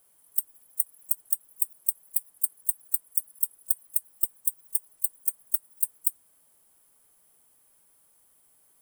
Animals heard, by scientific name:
Decticus albifrons